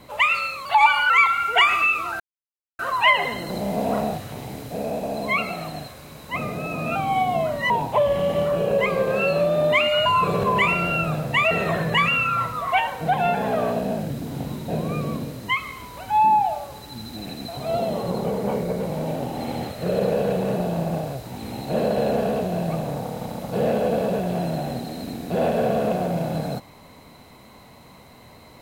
Tansania, koirat, koiralauma, yö / Tanzania, dogs in the night, pack of dogs barking, growling and whining, crickets in the bg
Lauma vihaisia koiria Sansibarin yössä. Haukuntaa, murinaa ja ulvontaa, joka vähitellen vaimenee. Taustalla sirkkoja.
Paikka/Place: Sansibar
Aika/Date: 01.10.1989
Africa, Afrikka, Domestic-Animals, Field-Rrecording, Finnish-Broadcasting-Company, Pets, Soundfx, Tehosteet, Yle, Yleisradio